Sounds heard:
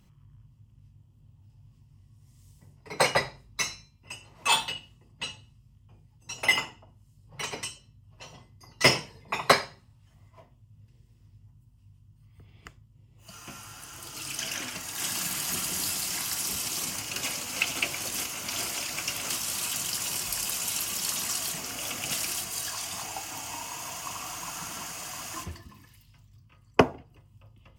cutlery dishes, running water